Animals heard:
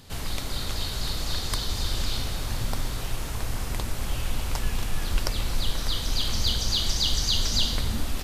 Ovenbird